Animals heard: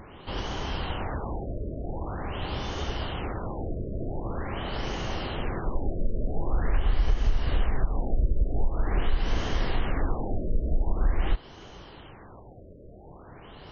Black-capped Chickadee